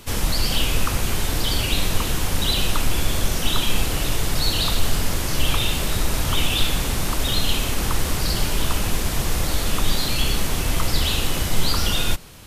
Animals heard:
Eastern Wood pewee, Red-eyed Vireo, Unknown Mammal